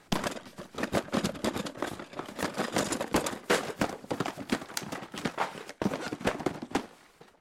I'm shaking random stuff. Recorded with Edirol R-1 & Sennheiser ME66.